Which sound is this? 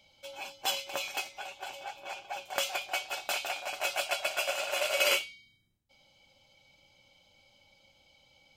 Small metal lid spins around on floor. Every crash of junk needs this at the end. Recorded with ECM-99 to Extigy sound card. Needed some elements for a guy crashing into some junk. Accidentally had phonograph potted up on mixer - 60 cycle hum and hiss may be present. Used noise reduction to reduce some of this.